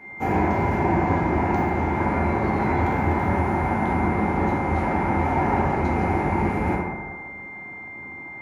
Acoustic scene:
subway